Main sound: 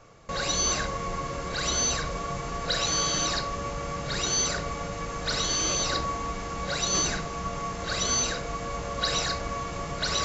slide rail